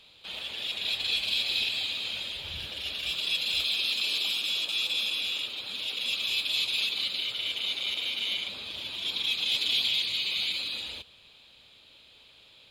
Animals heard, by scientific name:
Henicopsaltria eydouxii